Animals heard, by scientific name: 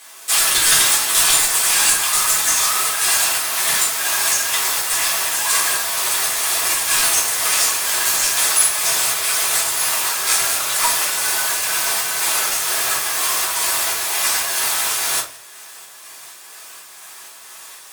Oecanthus fultoni